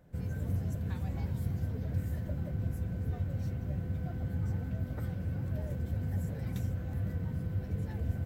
Aeroplane Cabin
Loopable recording of ambience in the cabin of an aeroplane prior to takeoff, with engine noise and voices of passengers. TUI flight from Manchester July 2018, 737 (I think). Recorded with Voice Recorder on a Samsung Galaxy S8 smartphone and edited with Adobe Audition.
airplane, cabin, people, transport